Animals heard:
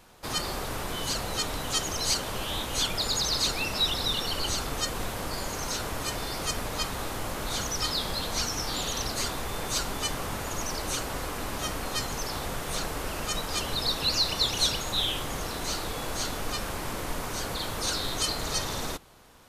Dusky Flycatcher, Fox Sparrow, Green-tailed Towhee, Mountain Chickadee, Steller's Jay